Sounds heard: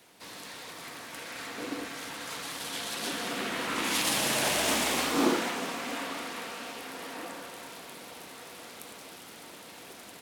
rain, water